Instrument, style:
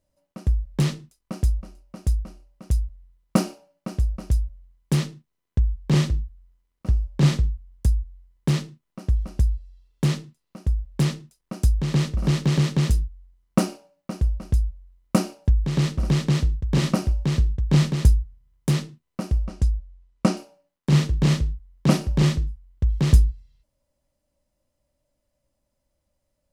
drum kit, hiphop